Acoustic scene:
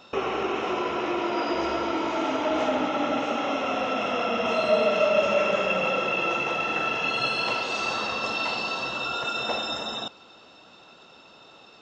subway station